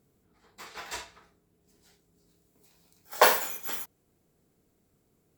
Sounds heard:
door open close, keychain